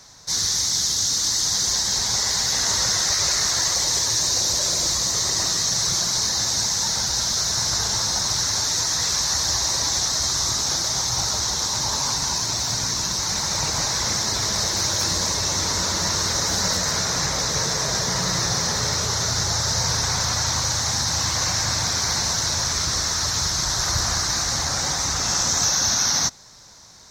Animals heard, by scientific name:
Magicicada tredecassini